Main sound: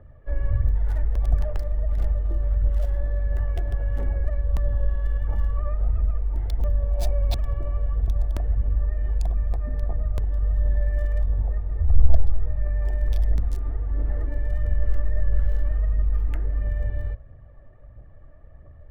mosquito